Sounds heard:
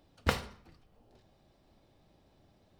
drawer open or close, domestic sounds and home sounds